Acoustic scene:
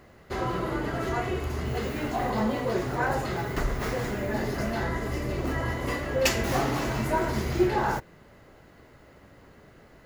cafe